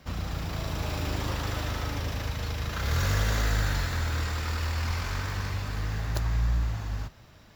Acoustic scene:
street